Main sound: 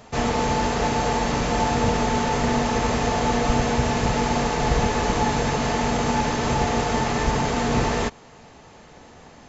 fan